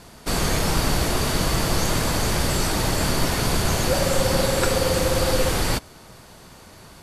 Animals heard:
Red-headed Barbet